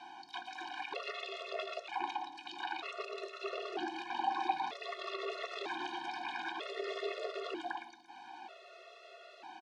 Water flowing over the stone number 2
river, water